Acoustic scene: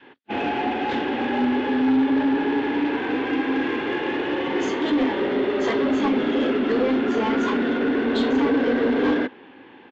subway